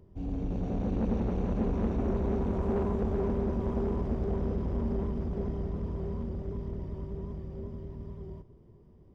Horror dark sound 1
Effect sound made out with propellerhead edition 5.
Free use, make me know if you use it.